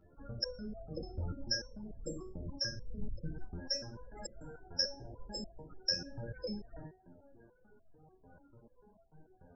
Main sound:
valve